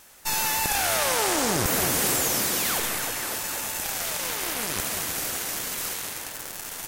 Ascending and descending sine wave notes, echoed until the point of distortion.
distortion, echo, noise